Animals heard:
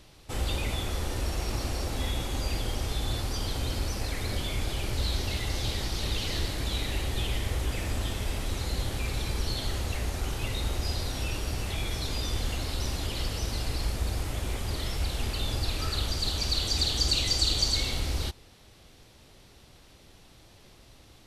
American Crow, Common Yellowthroat, Gray Catbird, Ovenbird, Song Sparrow